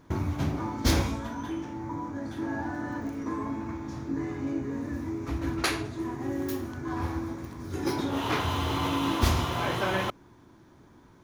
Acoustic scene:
cafe